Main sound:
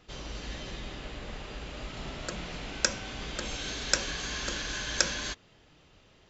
valve